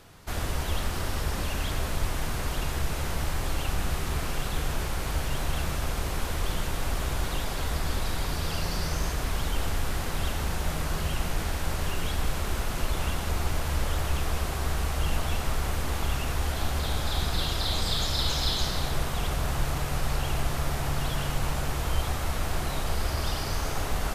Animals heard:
Black-throated Blue Warbler, Ovenbird, Red-eyed Vireo